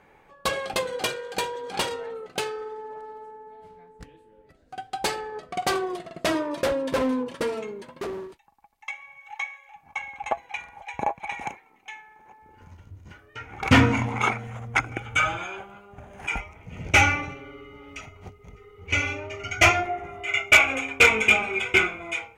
Constant Strum of Intonarumori
s, synthetic, horrible, sound